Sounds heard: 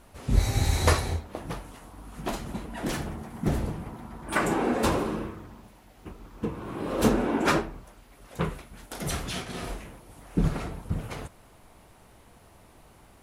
footsteps, wardrobe drawer open close